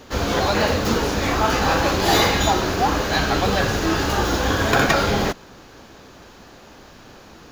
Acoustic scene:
restaurant